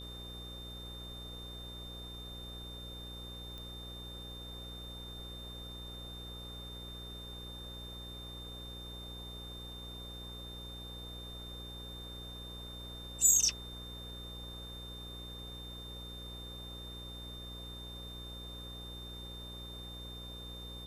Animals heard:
American Robin